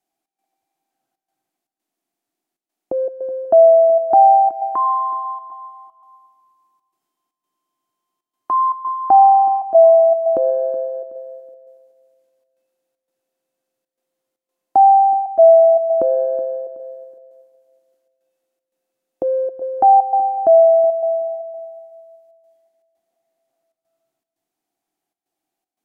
14 various synthesized bell tones, originally created as chimes to precede paging announcements. Made with a modular synthesizer
tone, paging